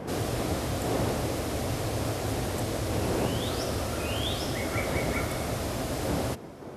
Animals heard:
Northern Cardinal